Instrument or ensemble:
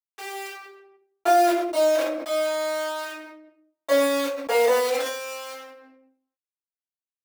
acoustic guitar